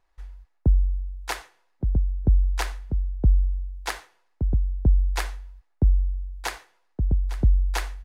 TruthBeat 2 is the kick drum and claps without the snare overlayed on 2 and 4.